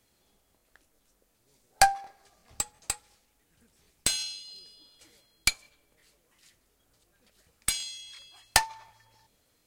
Break check at a station, echoey announcements in Russian. Yerofey Pavlovich station
On platform. Train break check, metal-on-metal. Mallets hitting train parts. Bright cling sounds and mellow klongs. Echoey announcements. Someone asks if I'm Russian. Recorded with Tascam DR-40.
bright, field-recording